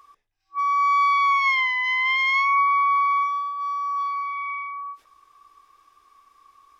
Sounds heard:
wind instrument and woodwind instrument, musical instrument, music